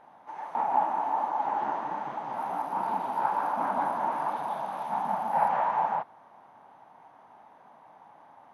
ns birds
Birds taking flight - a manipulation of a creaky door
abstract, created